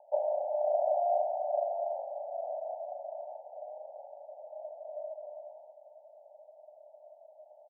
Medium-heavy spaceship fly-by
Sound of a medium-heavy spaceship flying by. Made with Serum, HOFA MS-Pan and Tritik Krush.
I uploaded the source material before panning and distortion as well, so you can build your own fly-by. If you want the same distortion settings, just use the init patch in Krush and turn up the Drive to about 60% and Crush to 30%, adjust to taste.
spaceship, exhaust, fly-by, drone, hover, futuristic, engine, sounddesign, medium-heavy, sound-design, alien, future, space, sci-fi, fly